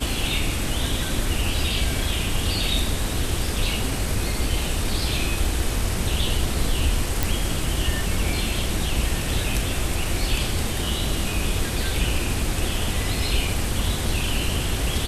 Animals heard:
Eastern Wood-Pewee, Red-eyed Vireo, Scarlet Tanager, Wood Thrush